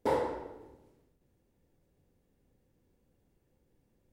One of a series of sounds recorded in the observatory on the isle of Erraid
hit, resonant, field-recording